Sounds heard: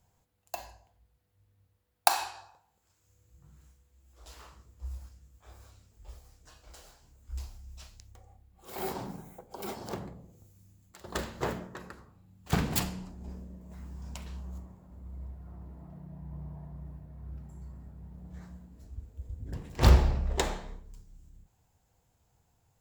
footsteps, light switch, window open close